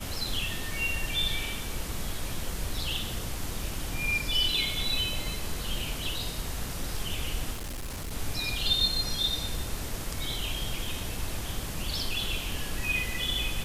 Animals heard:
Hermit Thrush, Red-eyed Vireo